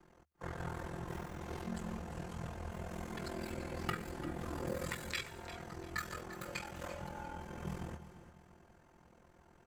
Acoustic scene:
restaurant